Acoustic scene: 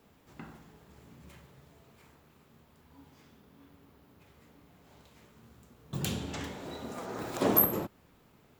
elevator